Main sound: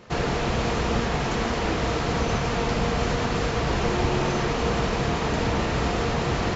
fan